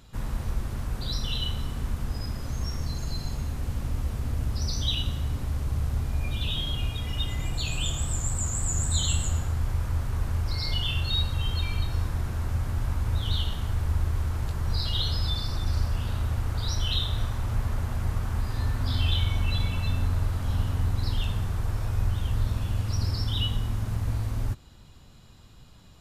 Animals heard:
Black-and-white Warbler, Hermit Thrush, Red-eyed Vireo